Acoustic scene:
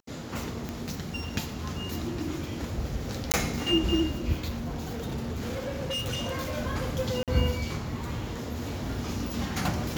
subway station